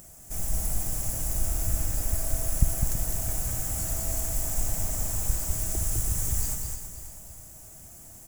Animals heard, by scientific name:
Tettigonia viridissima